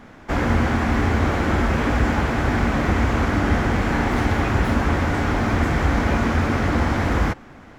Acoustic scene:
subway station